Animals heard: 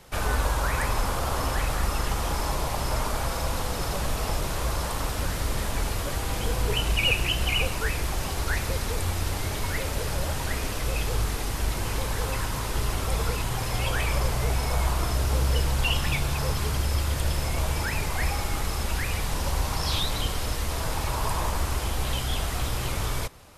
Common Bulbul, Meyer's Parrot